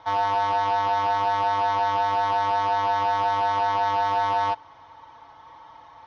a static didg like sound also a filtered version of my bottle sound